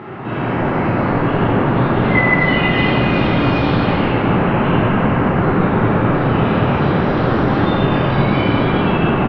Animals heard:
Hermit Thrush, Ovenbird, Red-eyed Vireo